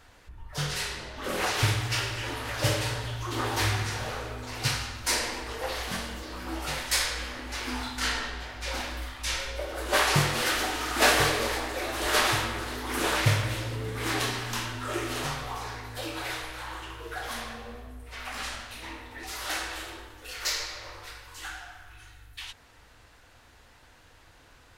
Recorded by H1 in the well (top)